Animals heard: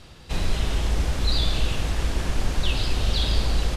Blue-headed Vireo